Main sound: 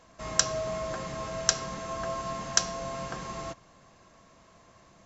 valve